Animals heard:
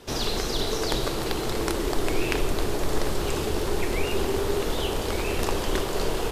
Great Crested Flycatcher, Ovenbird, Scarlet Tanager